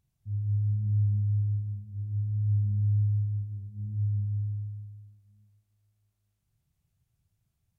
This is a sample from my Q Rack hardware synth. It is part of the "Q multi 011: PadBell" sample pack. The sound is on the key in the name of the file. A soft pad with an initial bell sound to start with.
bell, bellpad, electronic, multi-sample, pad, synth, waldorf